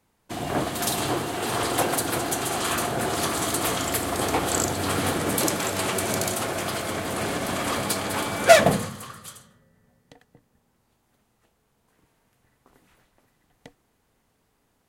Automatic Garage Roller Door Opening
Zoom H4n of squeeky garage door opening up
Automatic, Door, Engine, Garage, Opening, Roller